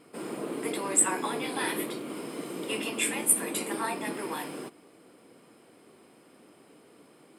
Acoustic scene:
subway